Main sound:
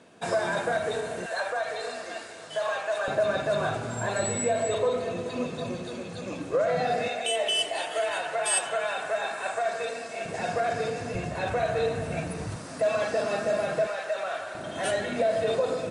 bus